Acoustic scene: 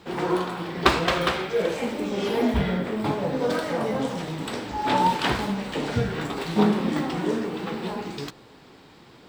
crowded indoor